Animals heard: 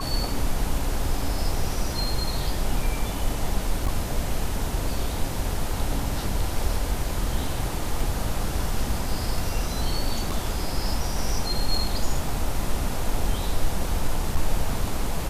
Black-throated Green Warbler, Blue-headed Vireo, Hermit Thrush